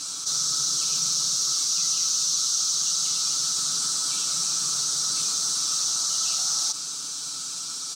Cicadas at Clear Creek 2016-06-01 5:55 p.m.
2016-06-01
Clear Creek Metro Park
Rockbridge, Ohio
In late spring 2016, seventeen-year cicadas emerged in a section of the United States that includes eastern Ohio. The cicadas crawl out of the ground, shed their skins, and climb up into the trees. One cicada makes a loud and distinctive sound, but a whole group of them creates a dull roar.
This recording was made on the Cemetery Ridge trail at Clear Creek Metro Park in Rockbridge, Ohio. The audio includes both the distant roar of the cicadas and a close group in a nearby tree.
Sound recorded using the built-in mic on an iPhone 5.
17-year, Brood-V, cicada, cicadas, Clear-Creek, Clear-Creek-Metro-Park, Hocking-County, Hocking-Hills, magicicada, Ohio, Rockbridge-Ohio, song